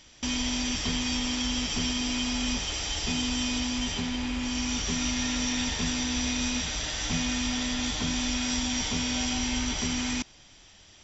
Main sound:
slide rail